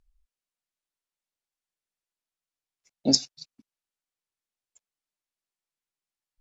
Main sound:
cough